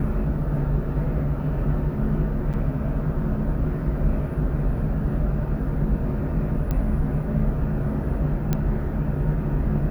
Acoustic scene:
elevator